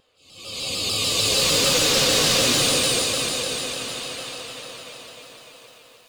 From my horror game "Black Rose". Ghost (Sullivan James) letting out a loud moan. This clip is heard during chases every time he's about to rush you.